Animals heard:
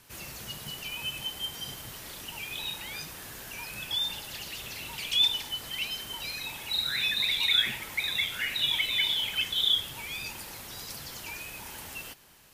Sulphur-breasted Bushshrike, White-browed Robin-Chat